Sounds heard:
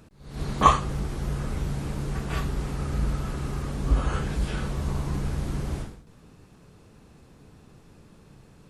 breathing, respiratory sounds